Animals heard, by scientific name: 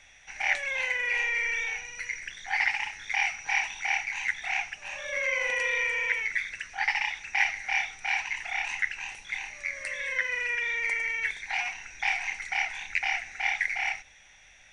Boana raniceps, Leptodactylus podicipinus, Physalaemus albonotatus, Pithecopus azureus